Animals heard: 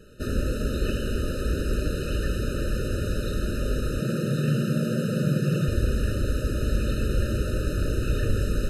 Red-eyed Vireo